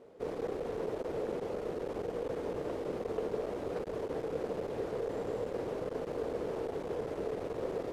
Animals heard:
Cedar Waxwing